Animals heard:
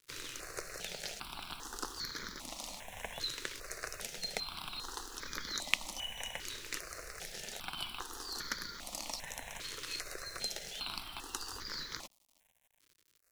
Apapane, Iiwi